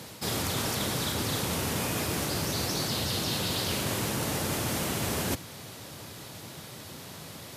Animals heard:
Northern Waterthrush, Ovenbird